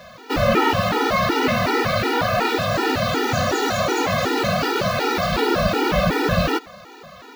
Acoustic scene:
park